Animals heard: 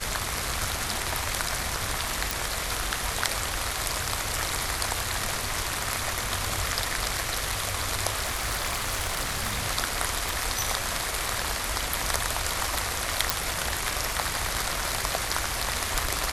Hairy Woodpecker